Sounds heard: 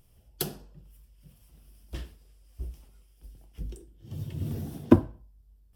footsteps, light switch, wardrobe drawer open close